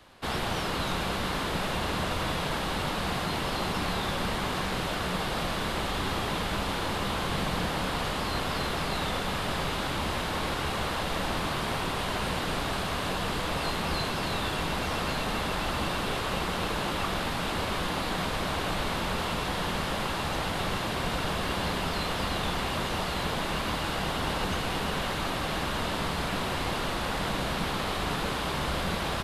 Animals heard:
Cabanis's Ground-Sparrow